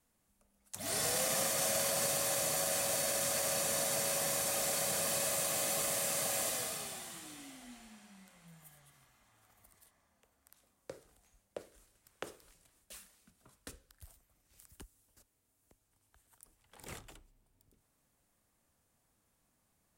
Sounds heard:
footsteps, vacuum cleaner, window open close